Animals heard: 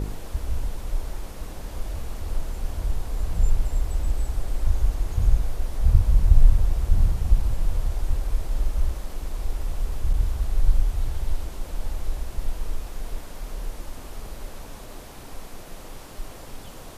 Golden-crowned Kinglet